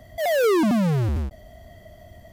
Hit Hurt39
bit, 8, game, SFX, sample